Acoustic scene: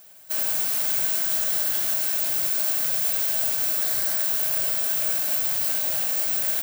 restroom